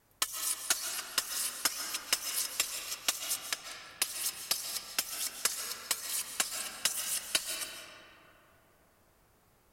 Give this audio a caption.
Viikate, teroitus, liippaus / Scythe, sharpening with a hone, whetstone, spit, a close sound
Viikatteen teroitusta hiomakivellä, liipalla, välillä sylkäisy. Lähiääni. Ulko.
Paikka/Place: Suomi / Finland
Aika/Date: 1978
Exterior, Field-recording, Finland, Finnish-Broadcasting-Company, Hiomakivi, Hone, Kovasin, Liipata, Liippa, Scythe, Sharpen, Soundfx, Suomi, Tehosteet, Teroittaa, Teroitus, Viikate, Whetstone, Yle, Yleisradio